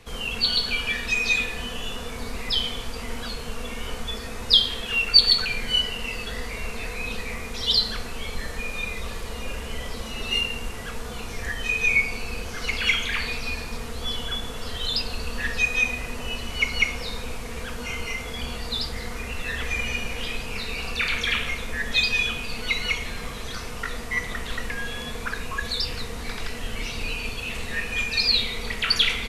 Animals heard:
Hawaii Akepa, Iiwi, Omao